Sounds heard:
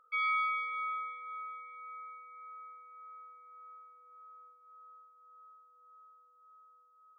bell